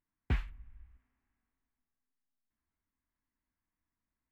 The Aggressives Kick
The Aggressives drum kit. Crafted in Pro Tools using free web samples
Drum, Kick, Aggressives, The